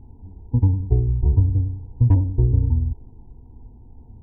bass weird
acoustic guitar with in-the-hole pickup.
recording slowed down and two octaves lower.
source for drone uploaded the same day to here.
guitar, acoustic, manipulation, snippets